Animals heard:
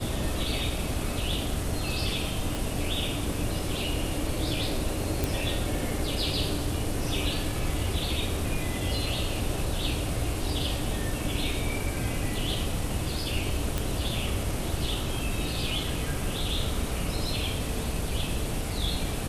Red-eyed Vireo, Wood Thrush